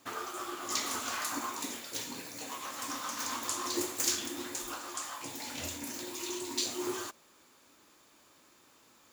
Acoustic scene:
restroom